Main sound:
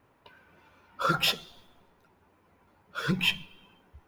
sneeze